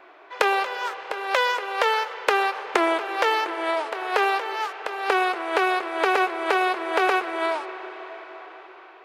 Cloudy Fart Melody
The cloudy melody was made from recorded real fart just for fun.
Enjoy!
atmospheric, farting, sound, sound-effect